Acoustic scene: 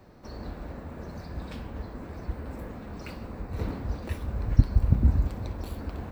residential area